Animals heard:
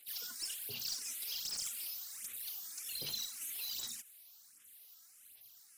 White-browed Sparrow-Weaver, White-headed Buffalo-Weaver